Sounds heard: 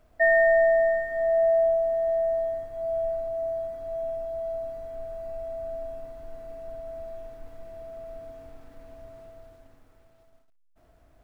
chink and clink, glass